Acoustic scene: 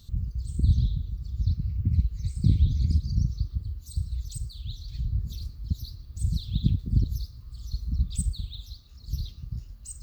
park